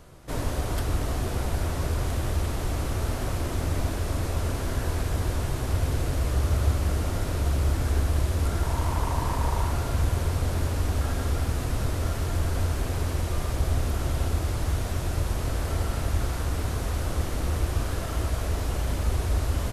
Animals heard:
Canada Goose, unidentified bird